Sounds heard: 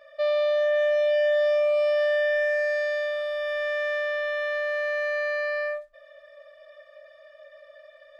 wind instrument and woodwind instrument, musical instrument, music